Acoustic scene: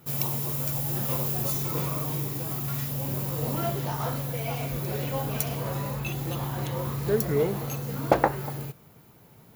restaurant